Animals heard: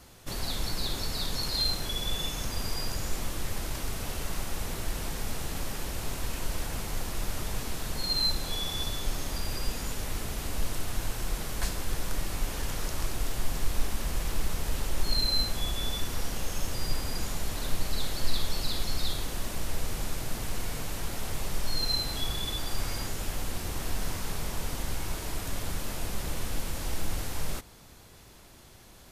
Black-capped Chickadee, Black-throated Green Warbler, Ovenbird